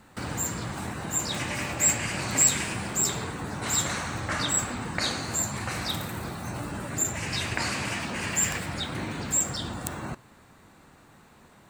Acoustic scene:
park